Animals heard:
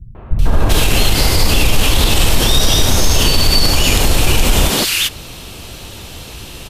Black-throated Green Warbler, Red-eyed Vireo